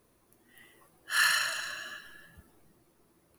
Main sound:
sigh